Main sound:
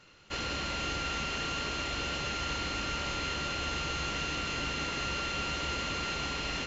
pump